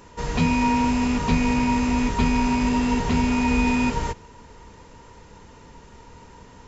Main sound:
slide rail